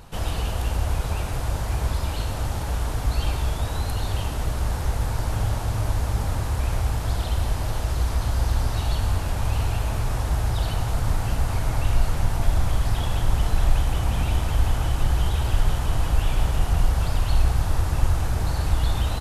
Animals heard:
Eastern Wood-Pewee, Great Crested Flycatcher, Red-eyed Vireo